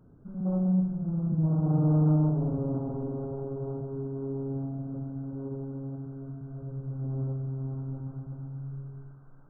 Deep Metal Hull Scrape
hull, metal, scrape, ship, sub